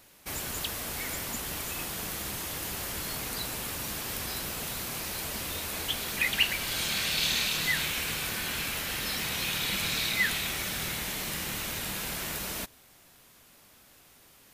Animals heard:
Common Bulbul